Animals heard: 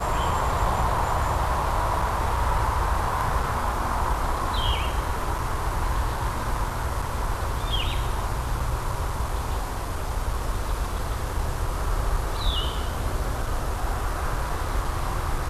Great Crested Flycatcher, Yellow-throated Vireo